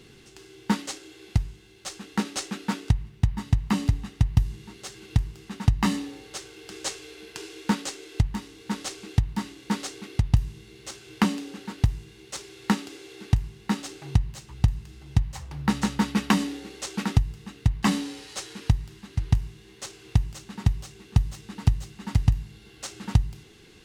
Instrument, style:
drum kit, jazz